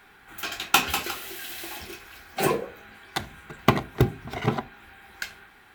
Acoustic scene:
restroom